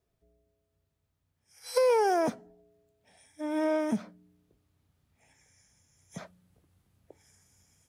dog crying
animal, dog, whimper, whine, yelp